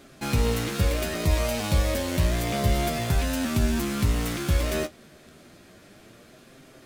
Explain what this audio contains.
Synth Guitar Beat Music
Music, Free, Beat, Guitar, Sound, Synth